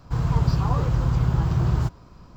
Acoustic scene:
street